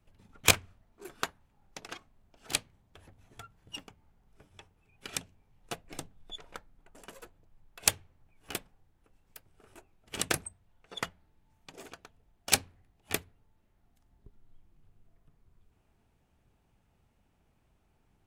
This was recorded with an H6 Zoom recorder in my home. I used the bolt lock on my wendy house to give the sound of something locking or unlocking without the use of keys.